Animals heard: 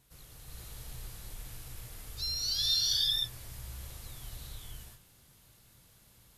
Eurasian Skylark, Hawaii Amakihi